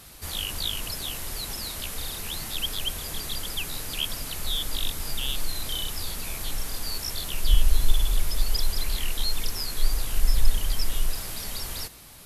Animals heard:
Eurasian Skylark